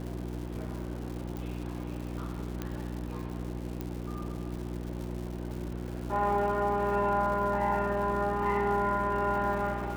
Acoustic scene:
subway station